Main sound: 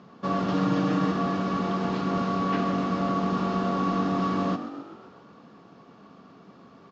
pump